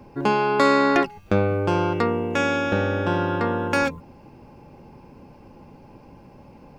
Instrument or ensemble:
acoustic guitar